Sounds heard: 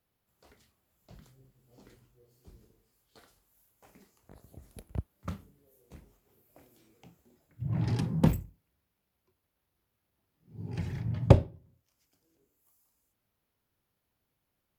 footsteps, wardrobe drawer open close